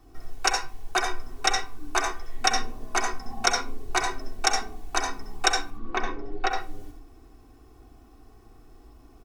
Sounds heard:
tick-tock, clock, mechanisms